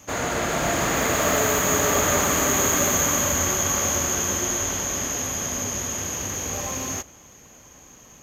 Train arrival
Another ambience from the outside of the train station, with also multipal ans typical sounds. plus the arriving of a train